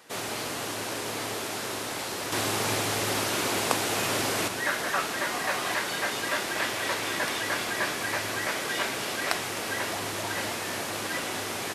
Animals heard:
Colombian Chachalaca